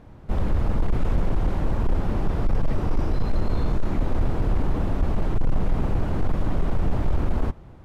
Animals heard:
Black-throated Green Warbler